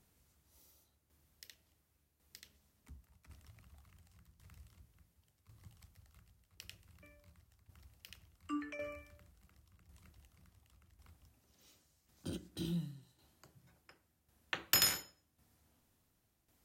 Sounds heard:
keyboard typing, phone ringing